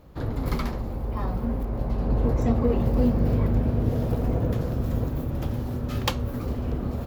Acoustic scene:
bus